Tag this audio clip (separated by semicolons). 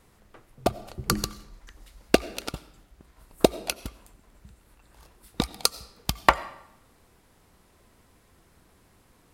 Rennes; CityRings; France